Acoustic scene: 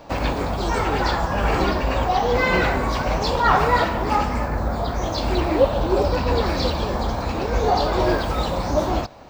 park